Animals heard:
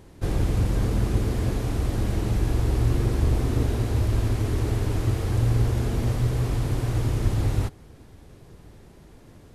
American Crow